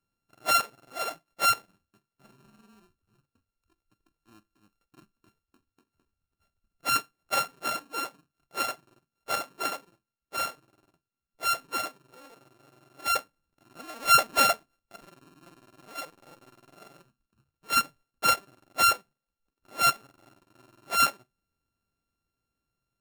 One of our small dogs barking in my home studio--recorded with AKG C391 microphone via digital mixer into Adobe Auditon